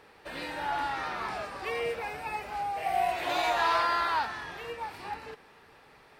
San Miguel de Allende, Gto, Mexico. September 16th, 2017.
Binaural recording Zoom H4. Microphones: SoundProfessionals
Ambience, Binaural, field-recording, Recording